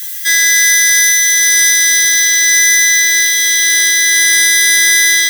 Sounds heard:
harmonica, musical instrument, music